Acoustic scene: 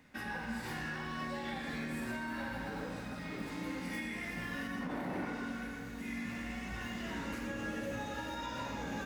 cafe